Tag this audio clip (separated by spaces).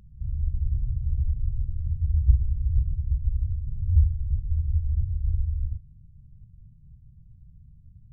hum low bass underwater underwater-ambience deep-ocean